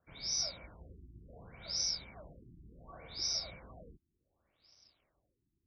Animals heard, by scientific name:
Physalaemus cuvieri